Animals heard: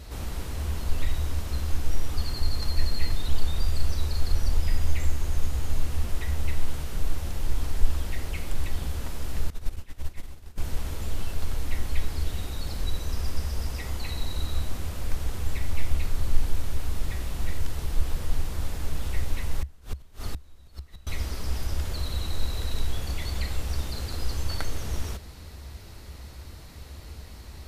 Hermit Thrush, Winter Wren